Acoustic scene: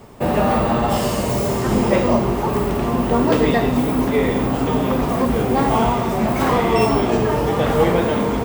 cafe